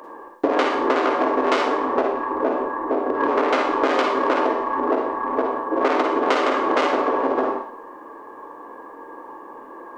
Post apocalyptic spice for your sampler made by synthesis and vivid imagination.